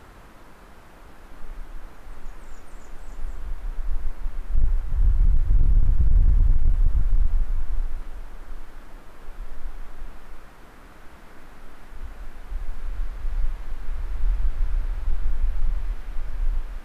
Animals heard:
Blackburnian Warbler